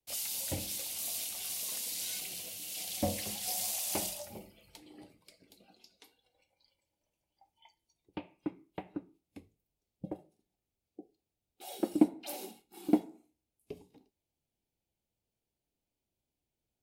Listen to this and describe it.
Washing dishes.
Thank you!